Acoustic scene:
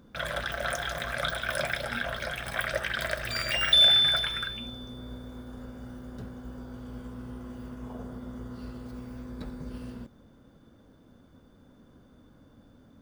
kitchen